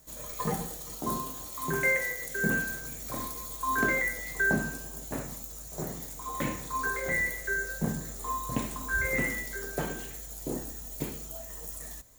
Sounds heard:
footsteps, phone ringing, running water